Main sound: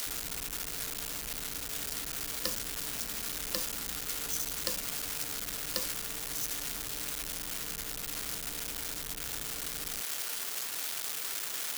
valve